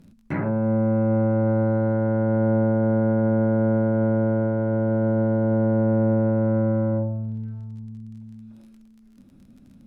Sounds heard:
bowed string instrument, musical instrument, music